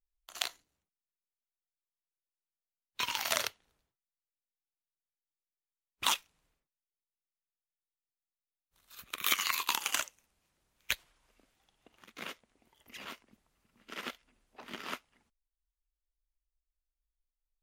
Eat an apple
Eating an apple. Really clean sounds.